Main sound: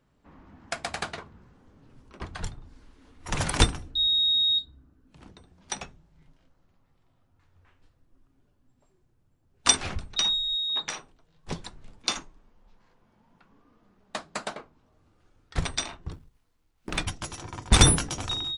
alarm